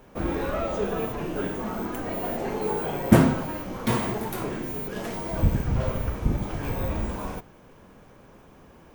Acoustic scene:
cafe